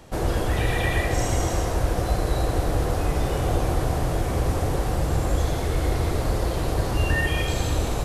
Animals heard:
Wood Thrush